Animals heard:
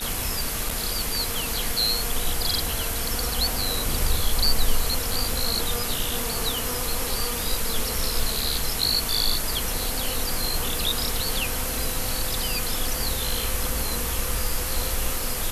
Eurasian Skylark